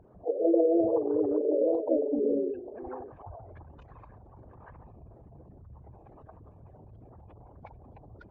160904 seals at low tide
Seals resting contemplatively on the sandbanks of Scotish Loch Fleet near Dornoch at nearly low tide. Some of them splashing in the heavy tidal flow, others calling lazily.
birds, field-recording, nature, Scotland, seals, water